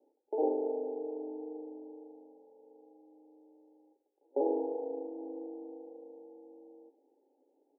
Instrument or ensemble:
electric guitar